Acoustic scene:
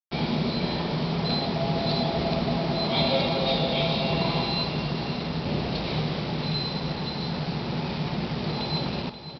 subway station